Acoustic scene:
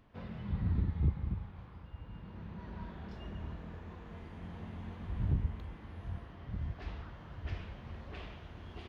residential area